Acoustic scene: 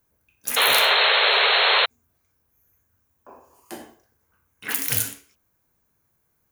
restroom